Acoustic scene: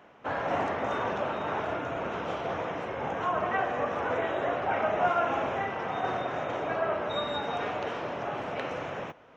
subway station